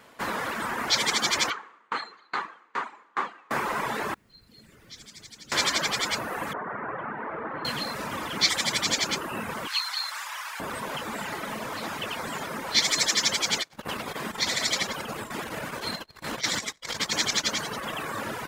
Recorded with Zoom H2 at 7:30 am. Near street-noice with several birds
6channel, birds, garden, graz, morning